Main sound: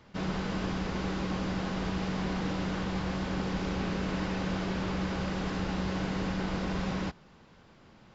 pump